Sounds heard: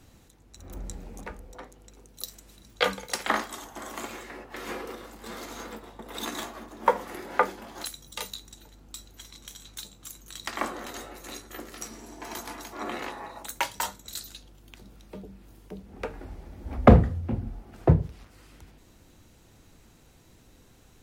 keychain, wardrobe drawer open close